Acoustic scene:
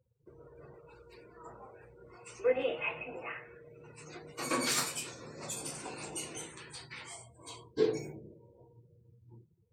elevator